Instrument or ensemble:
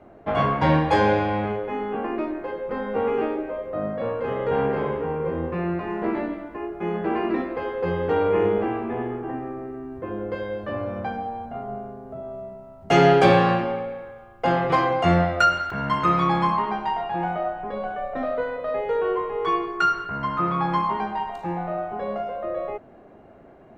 solo piano